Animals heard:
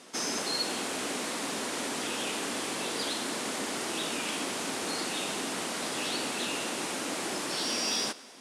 Black-throated Green Warbler, Red-eyed Vireo